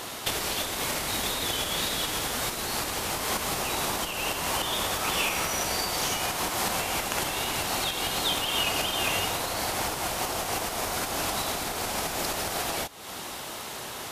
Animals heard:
Eastern Wood pewee, Ovenbird, Red-breasted Nuthatch, Scarlet Tanager, Veery